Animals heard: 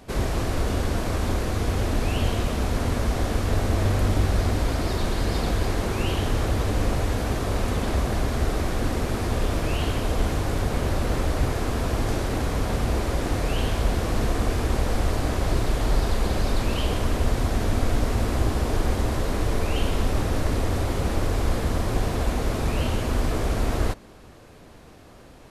Great Crested Flycatcher